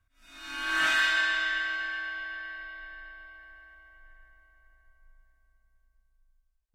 cymbal cymbals drums one-shot bowed percussion metal drum sample sabian splash ride china crash meinl paiste bell zildjian special hit sound groove beat
beat, bell, bowed, china, crash, cymbal, cymbals, drum, drums, groove, hit, meinl, metal, one-shot, paiste, percussion, ride, sabian, sample, sound, special, splash, zildjian